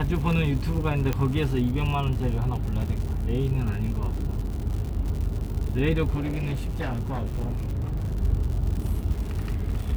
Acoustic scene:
car